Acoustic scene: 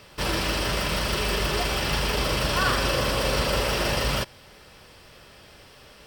residential area